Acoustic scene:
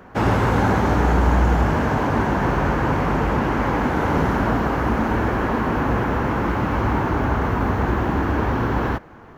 street